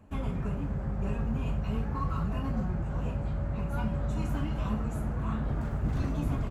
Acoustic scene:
bus